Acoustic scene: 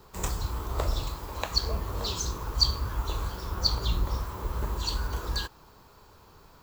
park